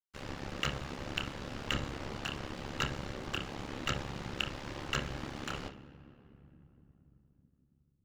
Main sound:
valve